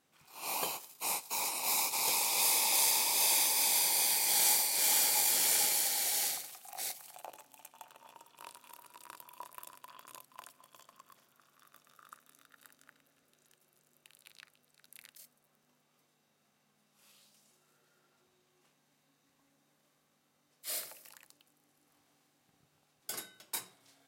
water boiling
boil, boiling, heat, hot, metal, pour, pouring, water